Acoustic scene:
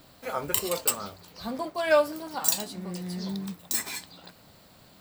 restaurant